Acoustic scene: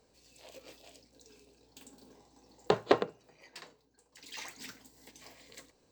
kitchen